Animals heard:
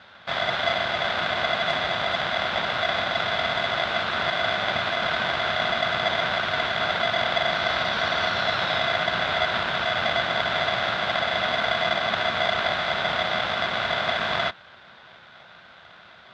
Orange-crowned Warbler, Pacific-slope Flycatcher